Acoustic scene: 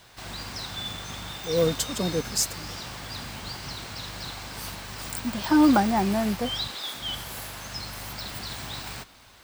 park